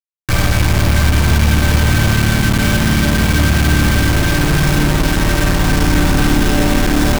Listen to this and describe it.
terror ambience
Digitally made, though I can't remember what I exactly did... probably clicked a few buttons and pushed my keyboard around a few times 'till something happened in my program (was it even running when I did that?)
enjoy :)
alien, aliens, ambient, apocalypse, background, creepy, dark, drone, haunted, hidden, horror, mysterious, phantom, scare, scared, scary, sinister, spooky, suspense, terrifying, terror, x-com, xcom, zombie, zombies